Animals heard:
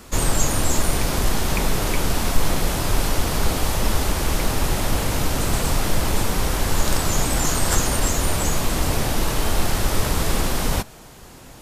Blackburnian Warbler